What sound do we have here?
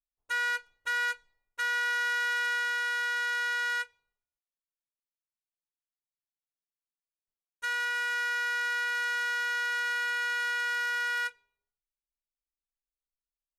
school bus truck horn honk 50m away
bus, honk, horn, school, truck